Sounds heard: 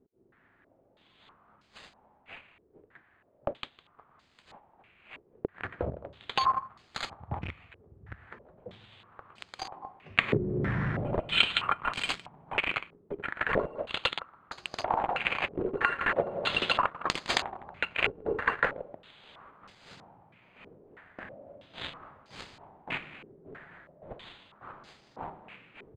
door open close, footsteps, keychain, light switch